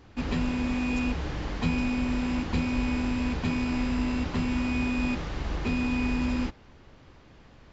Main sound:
slide rail